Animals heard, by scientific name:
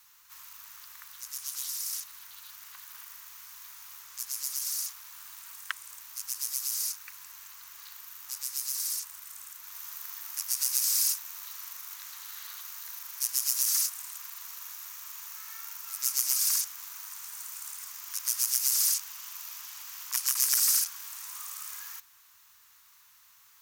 Chorthippus dorsatus